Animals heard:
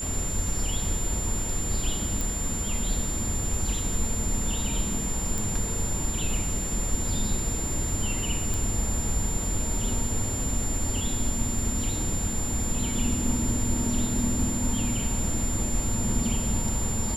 Red-eyed Vireo